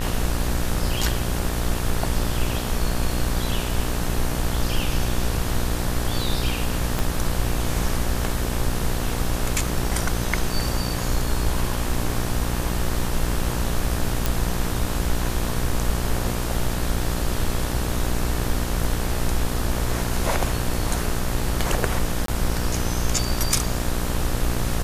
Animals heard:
Black-throated Green Warbler, Red-eyed Vireo